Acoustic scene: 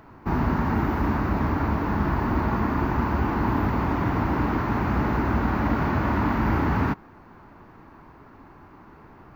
street